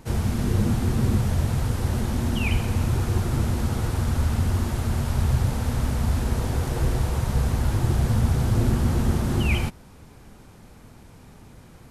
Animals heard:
Baltimore Oriole